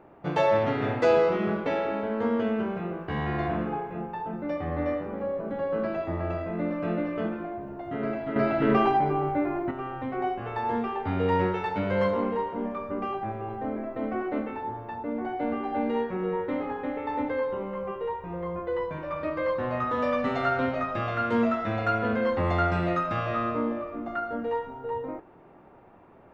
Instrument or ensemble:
solo piano